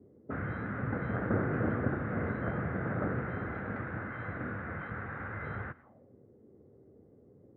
Crickets Rain and Thunder
Field recording of rain crickets and some thunder in the country